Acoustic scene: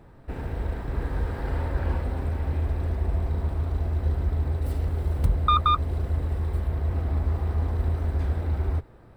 car